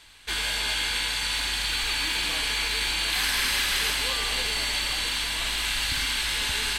Ja Loco 13mp3
New Zealand Ja Class Locomotive coming into, stationed at and leaving Hamilton Station. Homeward bound to Auckland (Glennbrook) after a joint day trip to National Park and back. Recorded in very cold conditions with a sony dictaphone, near 10pm NZST.
locomotive, steam-train